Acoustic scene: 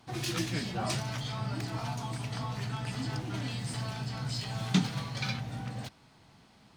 restaurant